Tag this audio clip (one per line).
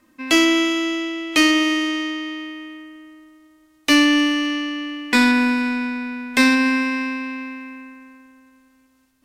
ending
movie
game
film
sad
animation
video
bad
blackout
video-game